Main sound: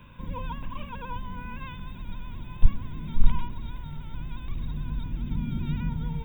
mosquito